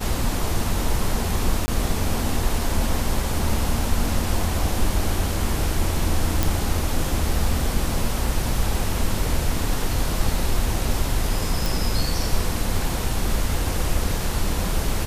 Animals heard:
Black-throated Green Warbler